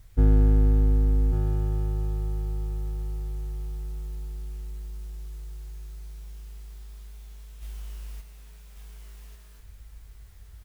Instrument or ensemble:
fm piano